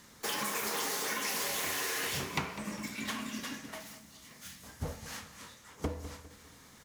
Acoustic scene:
restroom